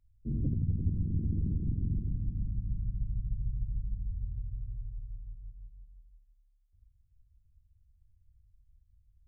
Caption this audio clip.
Low pitched FM synth "thunder." Is that a creature walking on the hull?
synth, creature